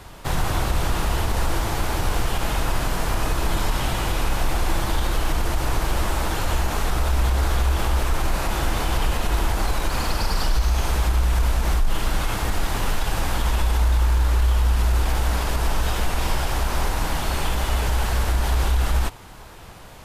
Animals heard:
Black-throated Blue Warbler, Red-eyed Vireo